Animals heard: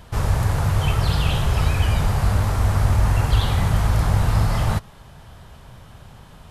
Common Yellowthroat, Gray Catbird, Red-eyed Vireo